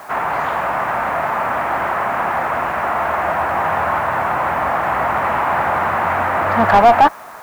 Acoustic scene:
residential area